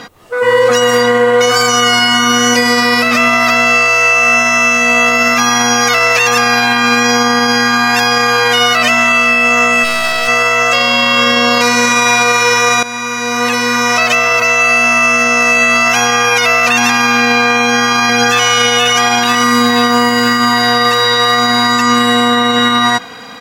BAG PIPES AMAZING GRACE 2
Mono recording, bagpipes. Recorded with a Shure SM81, Tascam 70d and sweetened in Adobe Audition. Piper turned and walked away at the end of this recording, to match police & fire funerals.
amazing, bagpipes, funeral, grace